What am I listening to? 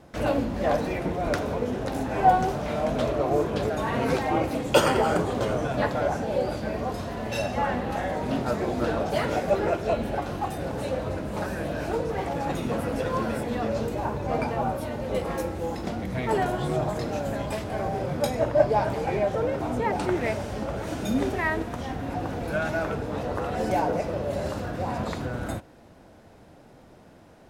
walla hum of voices, cafe ext, people talking3. Amsterdam, Nes EG14
Recording near a cafe with people outside, recorded with a Sony PCM D-50 in 2014
Amsterdam, cafe-ext, hum-of-voices, Netherlands, people, talking, voices, walla